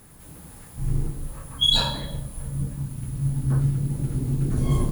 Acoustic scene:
elevator